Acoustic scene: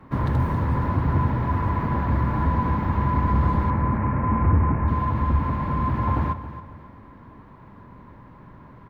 car